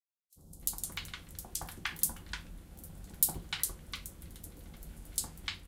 I made fire in the stove of a herders cabin in the alps preparing supper. Outside the wind howling, two meters of snow. This is a raw recording with Zoom H2n.